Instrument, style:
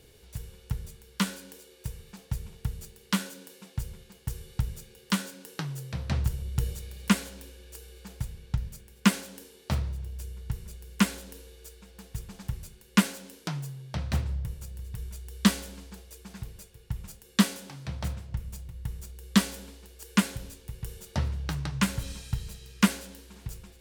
drum kit, afrocuban